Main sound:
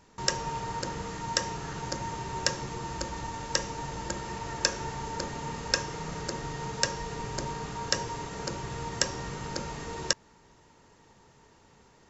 valve